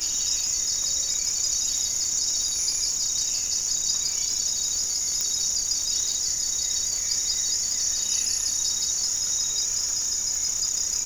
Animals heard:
Black-faced Antthrush, Black-spotted Bare-eye, Goeldi's Antbird, Gray-fronted Dove, Hauxwell's Thrush, Mealy Parrot, Striped Woodcreeper, Thrush-like Wren